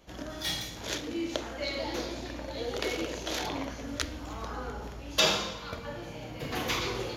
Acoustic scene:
cafe